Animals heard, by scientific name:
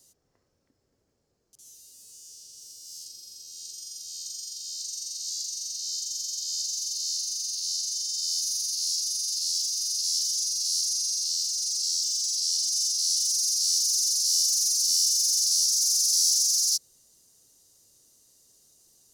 Hadoa duryi